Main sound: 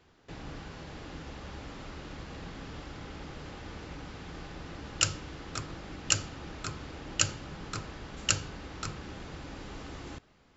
valve